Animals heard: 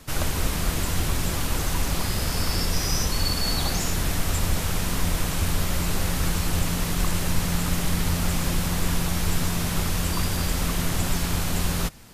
Black-throated Green Warbler